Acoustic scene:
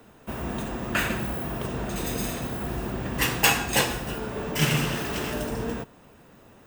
cafe